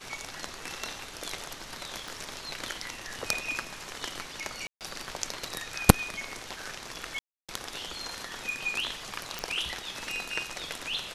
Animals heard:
Iiwi